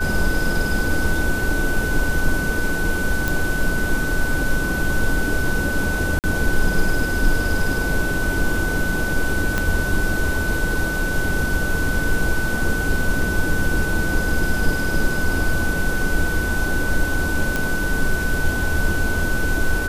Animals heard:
Dark-eyed Junco